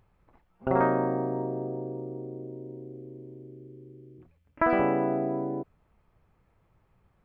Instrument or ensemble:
electric guitar